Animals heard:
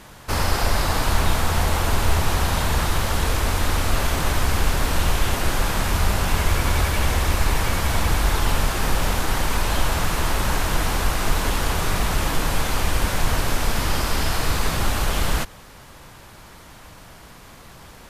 Pine Warbler